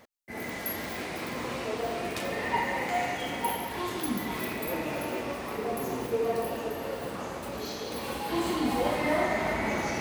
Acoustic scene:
subway station